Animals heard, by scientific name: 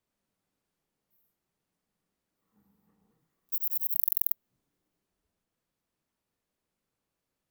Platycleis affinis